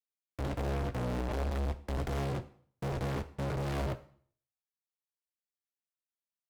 buzz bass 160bpm c#
buzz, fuzz, synth, techno, electro, house, electronic, loop, bass